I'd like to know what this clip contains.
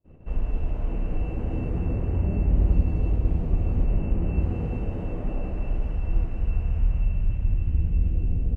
TURNTABLE BROWN NOISE mixed edited in AUDACITY
USED FX PHASER and PAULSTRETCH and You Wa Shock !
ENJOY !
Influanced by:
Lou Reed
Vernian Process
Uz jsme doma
Throbbing Gristle
Sunn O)))
Scott Walker
Recoil (band)
Moondog
Jonathan Davis and the SFA
Hella (band)
Brian Eno
Einstürzende Neubauten
Coil
John Cale
Boredoms
Björk
pink floyd
Arcturus
Autopsia
Karlheinz Stockhausen
Steve Reich
Sun Ra
Max Neuhaus
Mike Oldfield
Philip Glass
Aaron Funk
Morton Feldman
Aphex Twin
Brian Eno
Claude Debussy
Ivor Cutler
John Cage
Lustmord
kraftwerk
The Art of Noise
The Future Sound of London ( FSOL )
ZOVIET FRANCE
Musique Concrete
Tangerin Dream
Yello
DRONE, NOISESCAPE, SOUNDSCAPE